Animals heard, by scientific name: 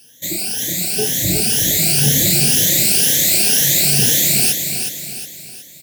Pteronemobius lineolatus